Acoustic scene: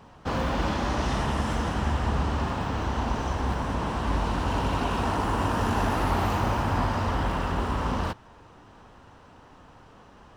street